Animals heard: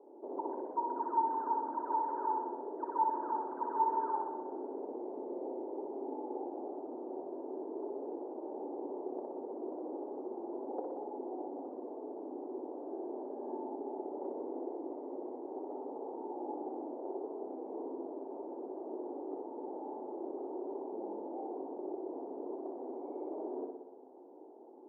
Amazonian Grosbeak, Hauxwell's Thrush, Little Tinamou, Plumbeous Antbird, Ruddy Pigeon, Thrush-like Wren, unidentified bird